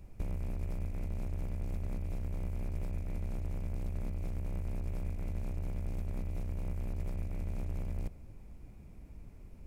Static Idle Loop Finished
Synthetic Sound Design, created for an Indie Game
Credits: Sabian Hibbs : Sound Designer
Light Saber Sounds